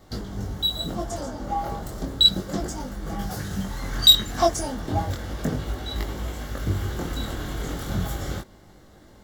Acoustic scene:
bus